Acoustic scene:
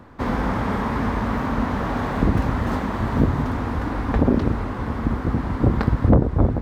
street